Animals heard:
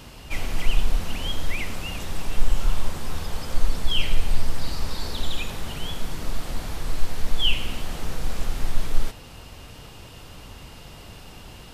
Mourning Warbler, Rose-breasted Grosbeak, Veery